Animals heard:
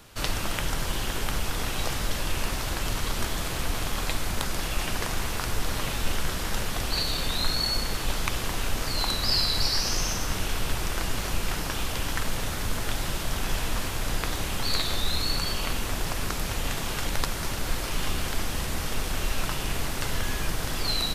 Black-throated Blue Warbler, Eastern Wood pewee, Red-eyed Vireo